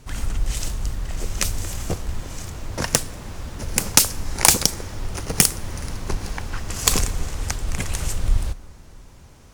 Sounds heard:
walk and footsteps